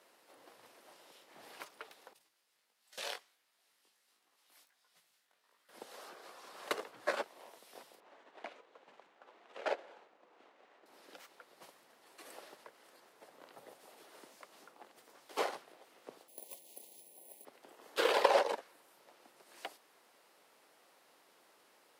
Shoveling snow at a silet parking lot. Recorded with a Zoom H1.